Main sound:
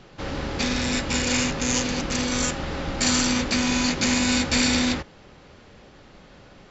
slide rail